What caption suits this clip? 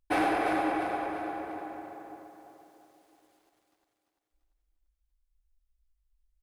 16582 tedthetrumpet kettleswitch1 (remix)
I took ted the trumpets switch and added an echo to make it sound like a fluorescent light turning off in a warehouse.
echo, switch